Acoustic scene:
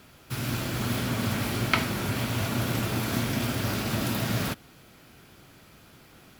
kitchen